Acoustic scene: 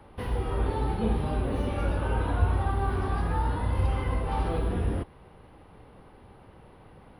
cafe